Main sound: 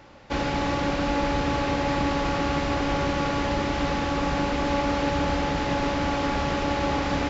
fan